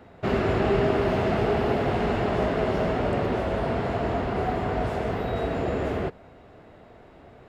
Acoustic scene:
subway station